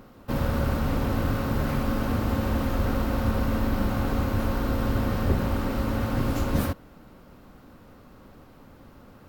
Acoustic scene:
bus